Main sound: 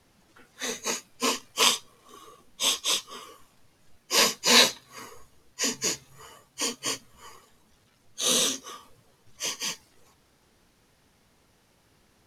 sniff